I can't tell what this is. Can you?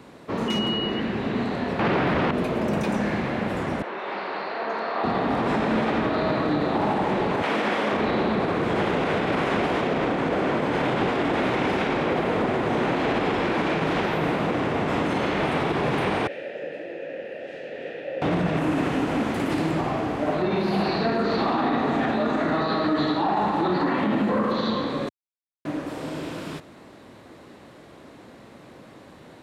Walking into Chambers Street Station as a Train Arrives (NYC Subway)
Walking into Chambers Street Station as a train arrives (possibly a 3-train). NYC Subway.
*If an MTA announcement is included in this recording, rights to use the announcement portion of this audio may need to be obtained from the MTA and clearance from the individual making the announcement.
mta, new-york, station